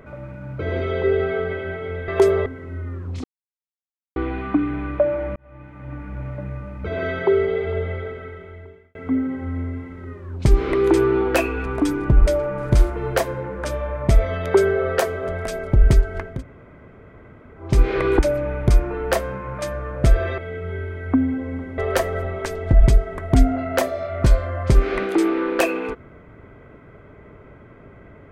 chill background music for something.